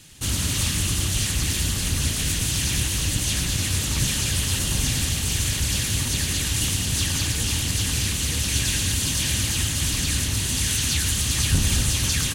Ambi - Electrical lines ticling in wind - binaural stereo recording DPA4060 NAGRA SD - 2012 12 02 Mamau, Auberlin
This is a binaural audio recording, so for most true to nature audio experience please use headphones.